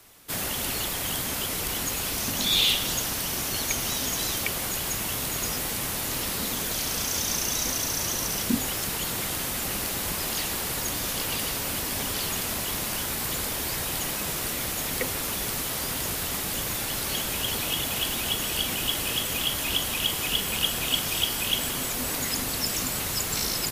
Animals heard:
Mouse-colored Penduline-Tit, Slate-colored Boubou, Yellow-breasted Apalis